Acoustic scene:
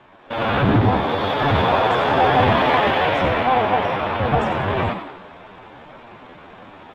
residential area